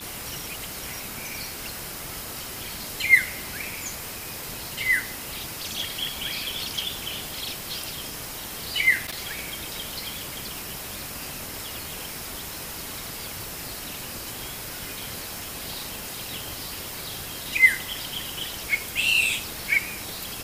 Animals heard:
African Black-headed Oriole